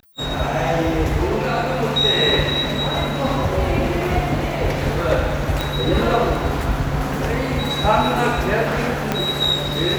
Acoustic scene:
subway station